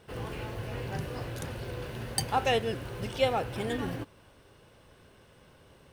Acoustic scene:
restaurant